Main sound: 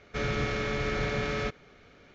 pump